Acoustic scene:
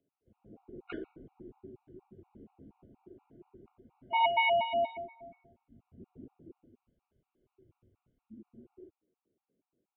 elevator